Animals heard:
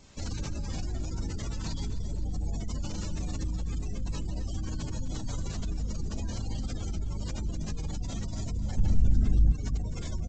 Yellow-bellied Flycatcher